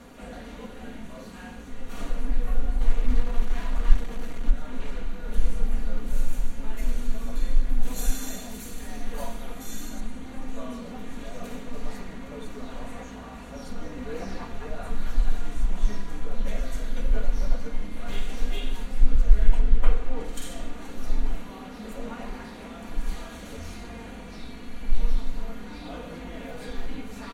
Cofee shop Ambience
Coffee Shop Ambience Recording. Loopable. Crowd can be heard talking but the individual words are not audible. Blender and Coffee machine can be heard. Recorded indoors at a street side coffee shop so slight traffic can be heard. Recorded with a Zoom H6 Recorder. Loud atmospheric and noisy ambience.
ambience, coffee, crowd, public, restaurant, OWI, noise, cafe